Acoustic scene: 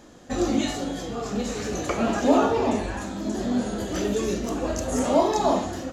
restaurant